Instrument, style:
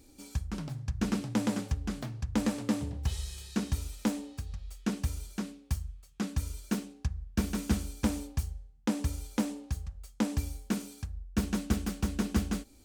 drum kit, afrobeat